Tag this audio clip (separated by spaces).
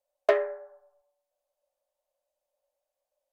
African Darabuka Djembe Doumbec drum dumbek Egyptian hand Middle-East percussion Silk-Road stereo Tombek